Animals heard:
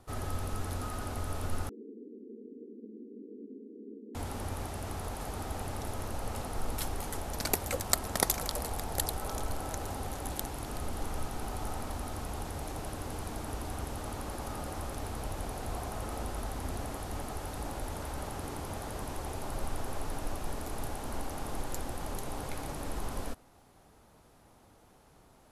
Canada Goose